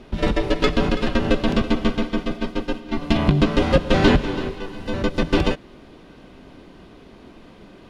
heavily processed electric guitar noises made scraping the strings with a cell phone
noise, guitar, processed